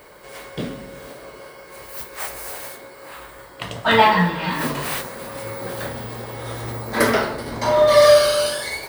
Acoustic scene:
elevator